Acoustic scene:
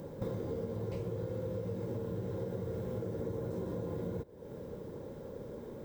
car